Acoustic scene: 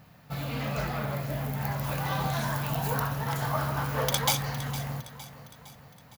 restaurant